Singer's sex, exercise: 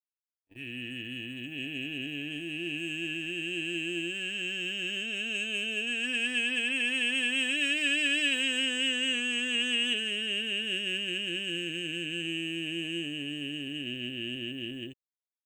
male, scales